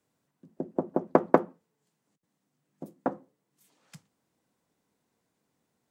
Knock on Door
door, Knocking, wooden, wood, knuckles, Knock, soft, finger